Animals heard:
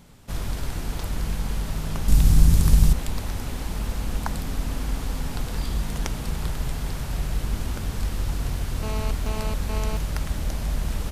Hairy Woodpecker